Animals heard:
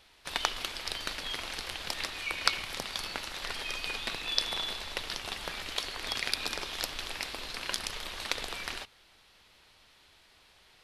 Iiwi